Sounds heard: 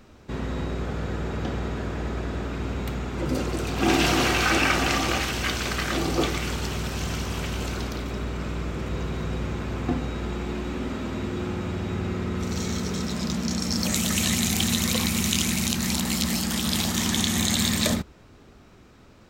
running water, toilet flushing